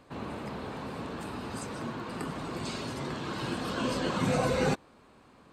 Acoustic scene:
street